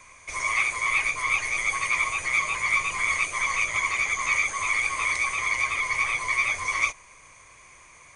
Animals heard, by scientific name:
Boana albomarginata, Leptodactylus notoaktites